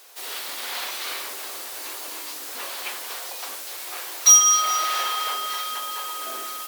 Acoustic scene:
elevator